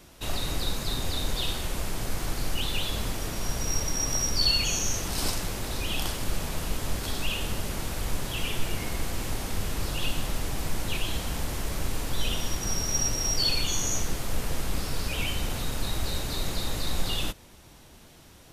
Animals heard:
Black-throated Green Warbler, Ovenbird, Red-eyed Vireo